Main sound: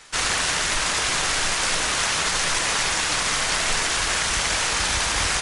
stream or river